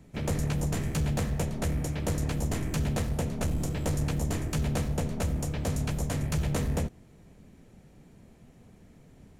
this is a fat drum sequence. made with reason.
hope u like it! have fun with it!
greetings from berlin city! _rob.
bass, drum, drumloop, drums, electro, loop, sequence, synthetic, tekno, trance